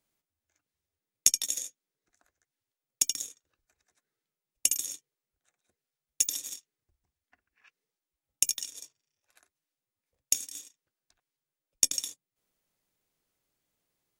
hucha cerdo ceramica monedas- ceramic piggy bank
hucha cerdo ceramica - ceramic piggy bank
cerdo, ceramic, hucha, bank, ceramica, piggy, coins